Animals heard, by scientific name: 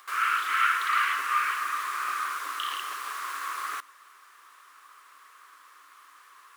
Leptophyes punctatissima